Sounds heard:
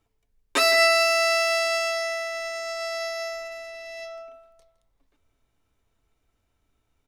bowed string instrument, musical instrument, music